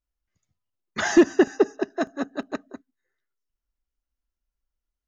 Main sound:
laughter